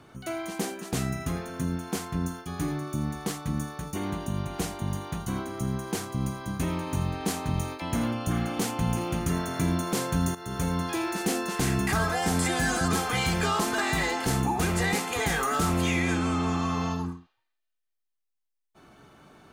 regal bank infomercial
This is a clip I created for the play/production 'Chickens'. This clip was used in the scene where a commercial was required and used as a background clip while the actor recited the ad for this commercial.
commercial, bank, tune